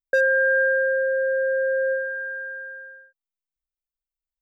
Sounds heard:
alarm